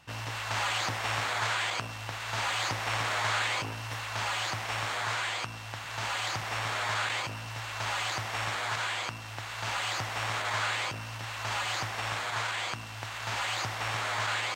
Electric sounding industrial loop.
electric, loop, noise, machine, industrial, machinery, mechanical, robot, factory, robotic